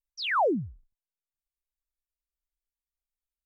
TV, shutdown!
This sound can for example be used in movies, games, beatz - you name it!
If you enjoyed the sound, please STAR, COMMENT, SPREAD THE WORD!🗣 It really helps!
application, computer, device, display, electronic, hardware, laptop, screen, shutdown, smartphone, software, tablet, technology, television, tv